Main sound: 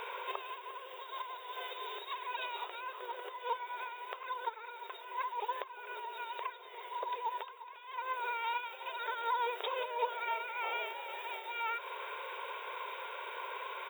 mosquito